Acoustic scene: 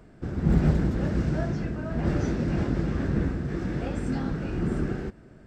subway